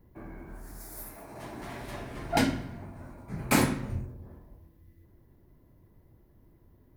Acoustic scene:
elevator